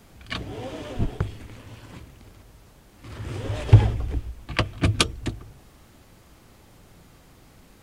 Seat belt unbuckle & buckling
seatbelt, safety, belt, car, click, unclick, buckle, unbuckle